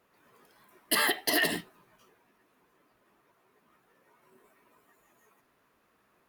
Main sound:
throat clearing